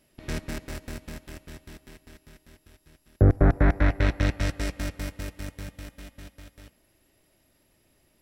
synthepad from the yamaha an1-x
an1-x, synthepad, yamaha